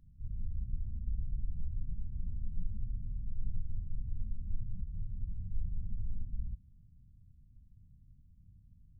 ambient loop2
Ambient space noise, made from a recording of me blowing into a microphone.